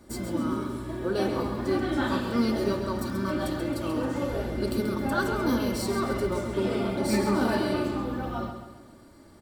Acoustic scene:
cafe